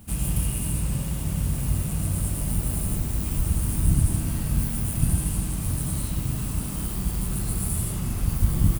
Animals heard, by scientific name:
Chorthippus dorsatus